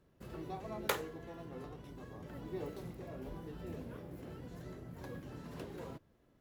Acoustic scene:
crowded indoor